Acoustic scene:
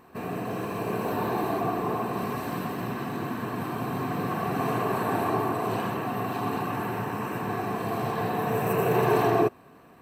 street